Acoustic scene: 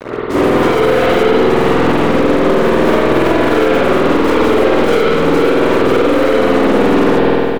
subway